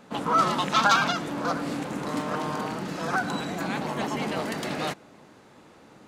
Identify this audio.
HYDE PARK SERPENTINE
A field recording of the Serpentine in Hyde Park, London, England. Recorded with a Zoom H6 and cleaning up in post with Izotope RX.